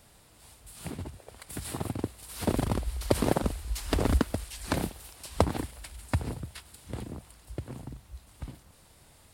footsteps in snow 3
footsteps, steps, winter